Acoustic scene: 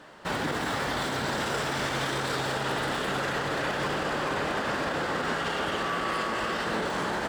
street